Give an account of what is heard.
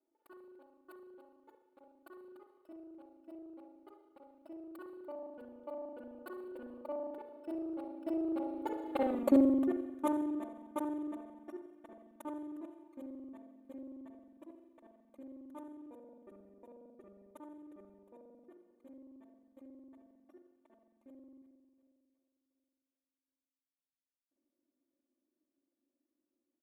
Guitar Passage (90 BPM E Minor) with reverb and delay tail
This guitar part was created using a free sound generator and third party effects and processors. This passage would ideally suit breakdowns or build ups in EDM style music.